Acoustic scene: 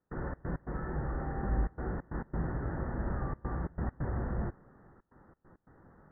car